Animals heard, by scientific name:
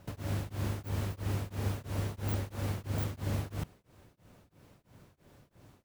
Poecilimon veluchianus